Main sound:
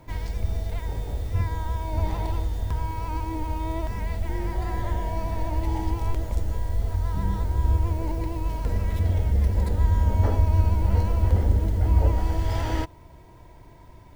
mosquito